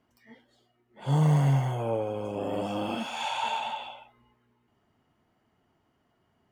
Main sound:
sigh